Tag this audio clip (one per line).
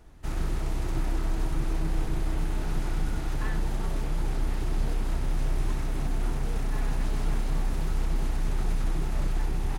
onboard
chatter
passenger
walla
Thailand
train
commuter
open-air